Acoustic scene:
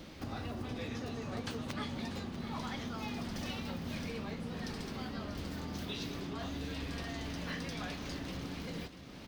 bus